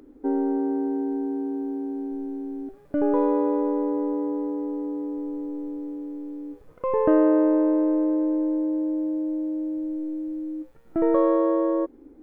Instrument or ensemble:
electric guitar